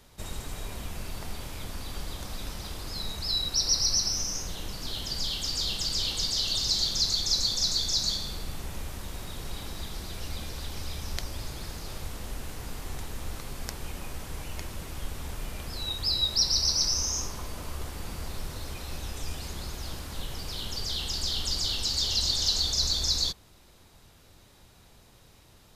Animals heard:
Black-throated Blue Warbler, Chestnut-sided Warbler, Mourning Warbler, Ovenbird, White-throated Sparrow